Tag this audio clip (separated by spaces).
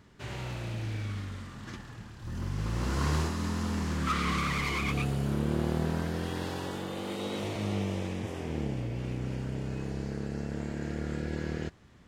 Autoilu Cars Field-Recording Finland Tehosteet Yle Yleisradio